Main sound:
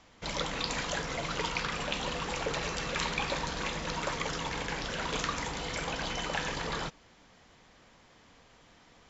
pump